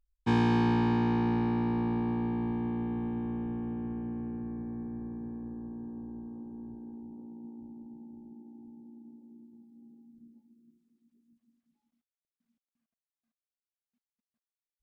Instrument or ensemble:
harpsichord